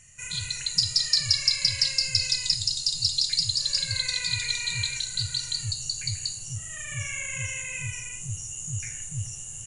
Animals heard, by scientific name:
Dendropsophus nanus, Leptodactylus podicipinus, Physalaemus albonotatus, Pithecopus azureus